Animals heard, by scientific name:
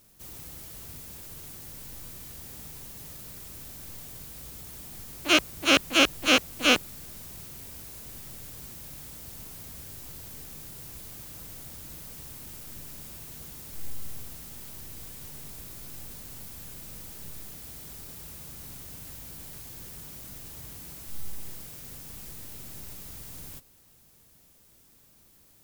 Poecilimon luschani